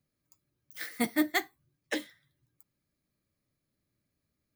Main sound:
laughter